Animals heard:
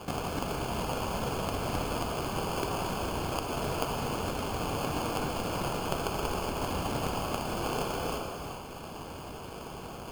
American Crow, Red-eyed Vireo